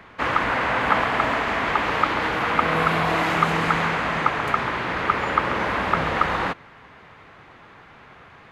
31.08.2013: Sound of traffic ticking of traffic lights on Legnicka street in Wroclaw (Poland).
marantz pdm661mkII + shure vp88